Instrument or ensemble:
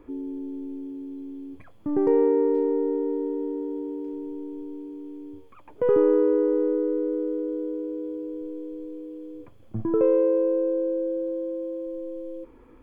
electric guitar